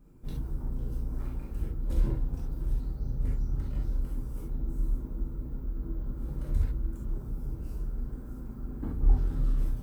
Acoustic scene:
car